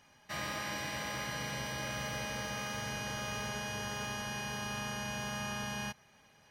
HTX sound II
The 100% genuine and original HTX sound in stereo :P
3 merged samples featuring 21 group-panned notes with portamento and plenty dialed up effets like chorus, delay and reverb, everything except external panning, digial DC-filtering and volumeramps are comming straight out of the Novation X-station.
Rumor has it that the core of the original THX-sound actually was programmed in Csound in case you want to recreate the original. A google search will give you the right pointer.
Fixed high-pass version without the DC and normalized. Individually packed for freshness.